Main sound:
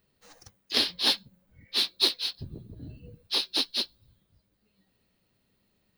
sniff